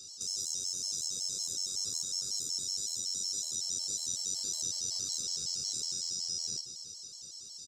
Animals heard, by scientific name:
Megatibicen dealbatus